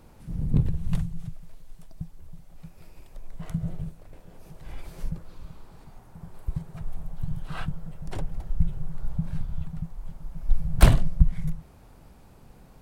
I recorded a surprise ending for first ridehome as perceived by a Samson USB mic and my laptop. This is me opening the door and walking as far as when someone jumps out and surprises me which I should have kept but erased in anger
field-recording, car, automotive